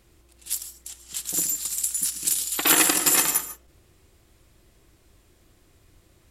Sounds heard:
coin (dropping), domestic sounds and home sounds